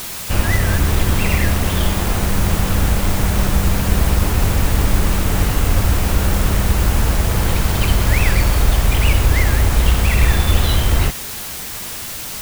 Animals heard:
Black-headed Grosbeak, Hermit Thrush, Orange-crowned Warbler